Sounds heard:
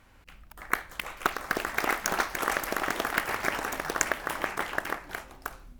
applause, human group actions